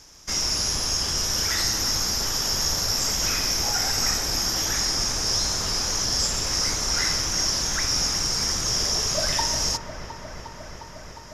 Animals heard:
Russet-backed Oropendola, unidentified bird